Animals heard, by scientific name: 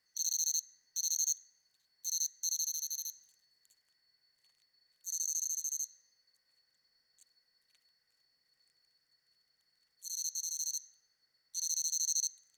Svercus palmetorum